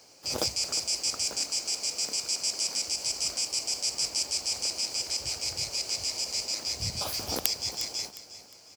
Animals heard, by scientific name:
Cicada orni